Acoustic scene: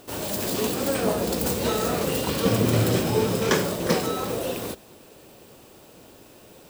crowded indoor